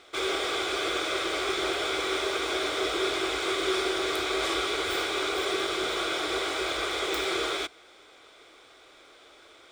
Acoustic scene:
subway